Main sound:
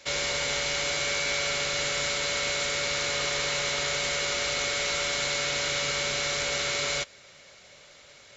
pump